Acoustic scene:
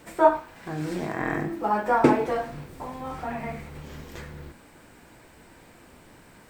elevator